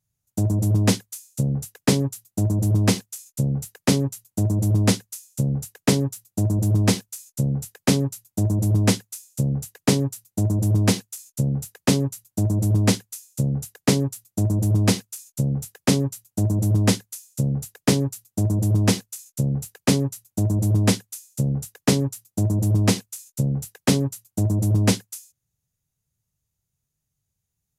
Bass loops 046 with drums long loop 120 bpm
hop, hip, loops, drum-loop, funky, drum, loop, groove, groovy, rhythm, bpm, onlybass, bass, 120bpm, 120, percs, drums, dance, beat